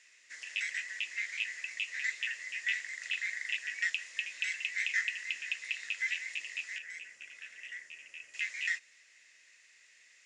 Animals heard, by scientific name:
Boana leptolineata, Leptodactylus latrans, Sphaenorhynchus surdus